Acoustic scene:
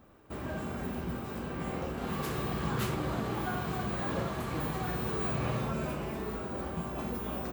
cafe